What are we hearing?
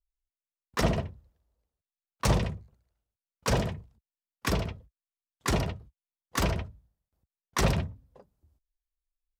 Volkswagen Golf II 1.6 Diesel Foley Door Damaged Close Mono
This sound effect was recorded with high quality sound equipment and comes from a sound library called Volkswagen Golf II 1.6 Diesel which is pack of 84 high quality audio files with a total length of 152 minutes. In this library you'll find various engine sounds recorded onboard and from exterior perspectives, along with foley and other sound effects.
vehicle, foley, diesel, close, golf, door